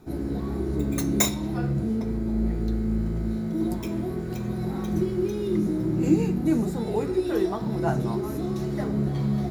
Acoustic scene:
restaurant